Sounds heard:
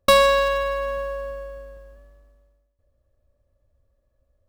acoustic guitar, guitar, plucked string instrument, musical instrument, music